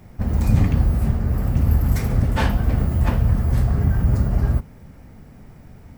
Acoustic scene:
bus